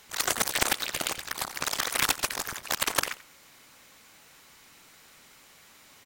skipping glitch tape 5
Reminds me of either a glitching digital recording or a damaged tape
analog, corrupted, damaged, data, distorted, distortion, lo, lo-fi, loss, low, magnetic, noise, quality, scratchy, tape